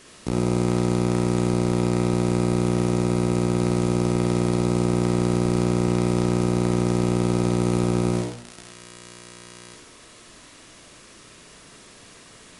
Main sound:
power drill